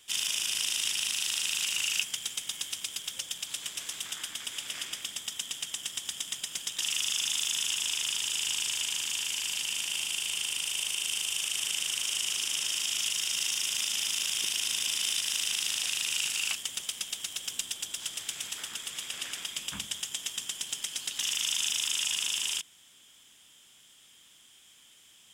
20160720 home.lawn.sprinkler.57
Noise of a home lawn sprinkler, medium distance take. Recorded near Madrigal de la Vera (Cáceres Province, Spain) using Audiotechnica BP4025 > Shure FP24 preamp > Tascam DR-60D MkII recorder.